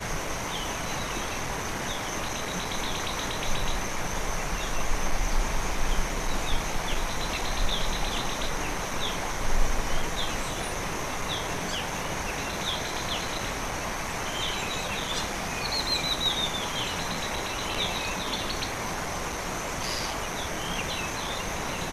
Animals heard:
African Bare-eyed Thrush, Spectacled Weaver